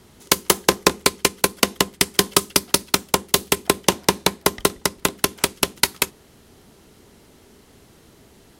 Mysounds HCP Jules Bottle
This is one of the sounds producted by our class with objects of everyday life.
Theciyrings, France, Pac, Mysounds